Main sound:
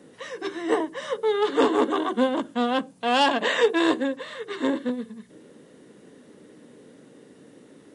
crying